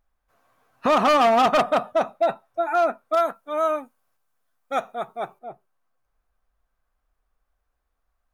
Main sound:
laughter